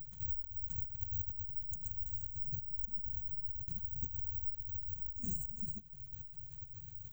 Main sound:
mosquito